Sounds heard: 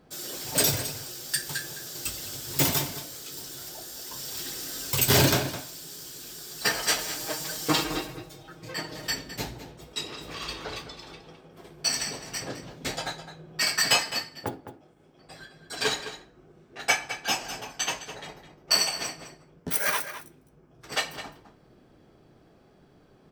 cutlery dishes, running water